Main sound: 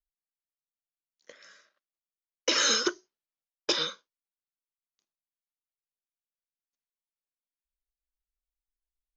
cough